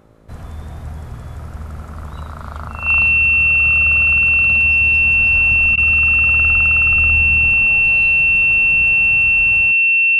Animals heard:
American Goldfinch, Black-capped Chickadee, Eastern Phoebe